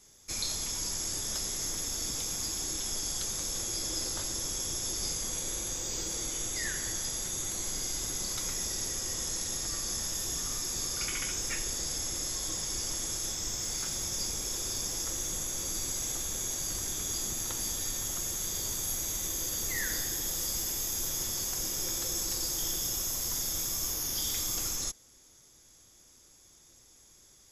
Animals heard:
Buff-throated Woodcreeper, Collared Forest-Falcon, unidentified bird